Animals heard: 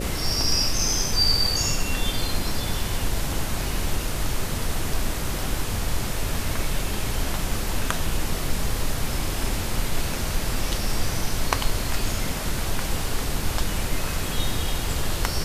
Black-throated Green Warbler, Hermit Thrush